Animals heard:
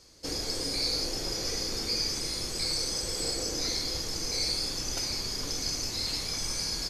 unidentified bird